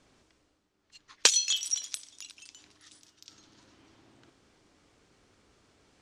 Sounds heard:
shatter, crushing, glass